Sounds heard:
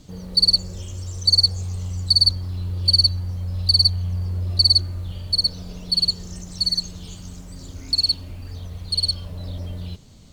cricket, insect, wild animals, animal